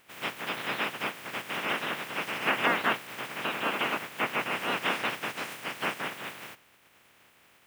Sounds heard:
fowl, livestock and farm animals and working animals, animal